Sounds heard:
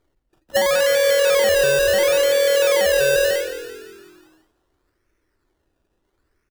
wind instrument and woodwind instrument, musical instrument, music